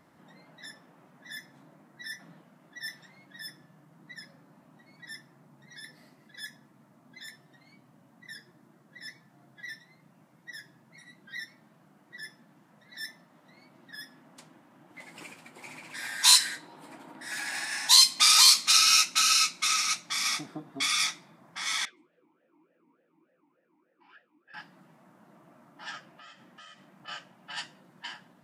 Stand Off
Two Rainbow Lorikeet Parrots stand-off over black sunflower seeds, each with an interesting soft chirp before one flies over and shoos the other. Neutral Bay, Sydney, New South Wales, Australia, 19/04/2017, 14:59.
Tweet, Winged, Chirp, Australian, Lorikeets, Tweeting, Seeds, Eating, Wings, Birds, Parrot, Rainbow-Lorikeet, Chirping, Australia, Bird, Lorikeet, Food, Rainbow, Sunflower-Seeds, Ringtone, Stand-Off, Parrots